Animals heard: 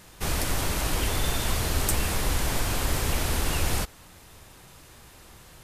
Black-headed Grosbeak, Hermit Thrush, Hermit Warbler